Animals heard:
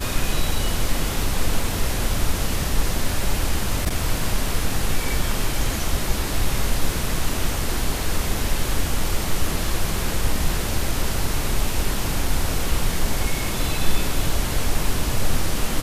Black-capped Chickadee, Hermit Thrush